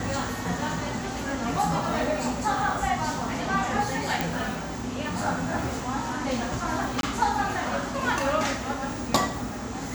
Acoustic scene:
crowded indoor